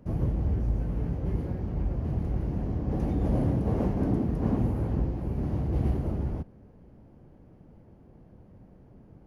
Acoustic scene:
subway